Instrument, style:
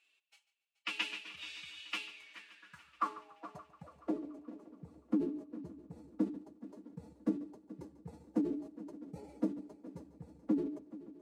drum kit, funk